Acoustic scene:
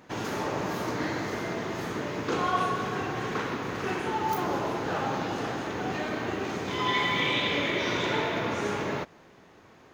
subway station